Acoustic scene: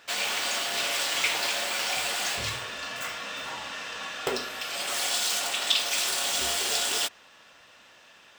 restroom